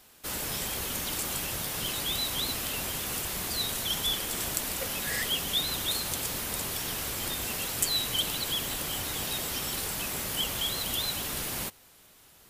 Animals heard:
Red-backed Scrub-Robin